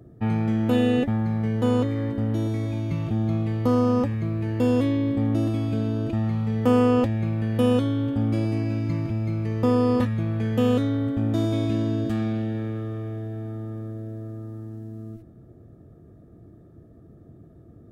Acoustic A Major picking 80bpm
Taylor acoustic guitar direct to desk.
picking, 80bpm, finger, major, a, acoustic